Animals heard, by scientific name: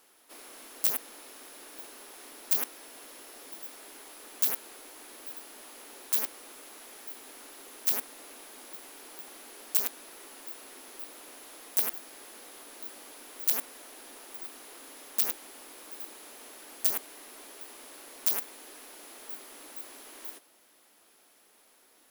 Poecilimon thessalicus